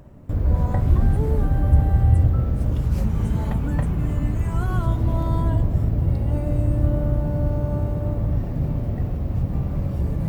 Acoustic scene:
car